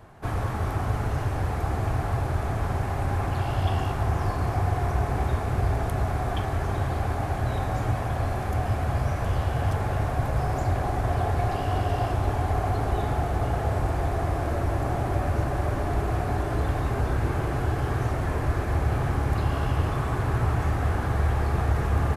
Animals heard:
Red-winged Blackbird